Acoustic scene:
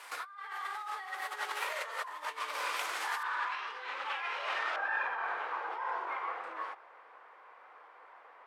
crowded indoor